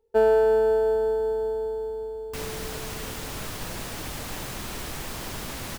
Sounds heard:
acoustic guitar, guitar, plucked string instrument, musical instrument, music